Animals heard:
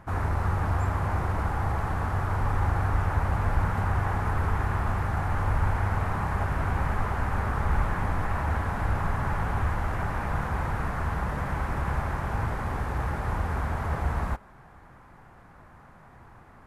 unidentified bird